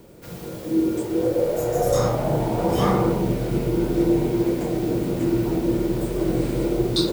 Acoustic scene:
elevator